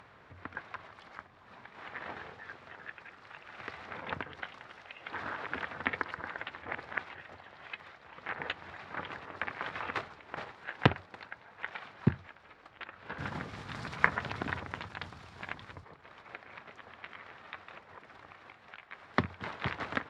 rocks rolling and leaf rustle
Foley SFX produced by my me and the other members of my foley class for the jungle car chase segment of the fourth Indiana Jones film.
leaf, rocks